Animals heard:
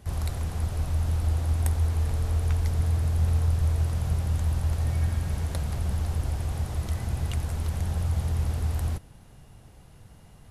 Wood Thrush